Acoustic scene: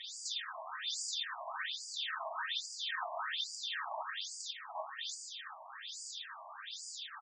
kitchen